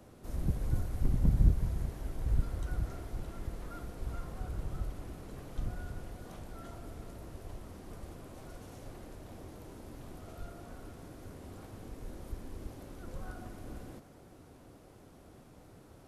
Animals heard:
Canada Goose